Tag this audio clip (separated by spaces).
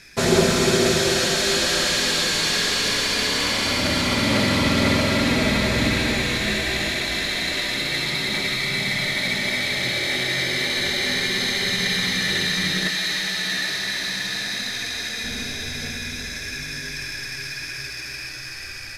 male human slow cold sneeze slowmotion processed